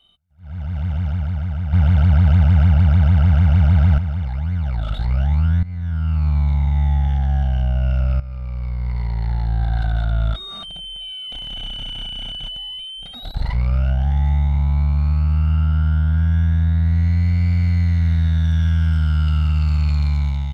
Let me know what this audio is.
Feedback loop made by running aux send out to input and adjusting EQ, pan, trim and gain knobs. Added in another stereo input from zoom bass processor.
feedback-loop, analog, wave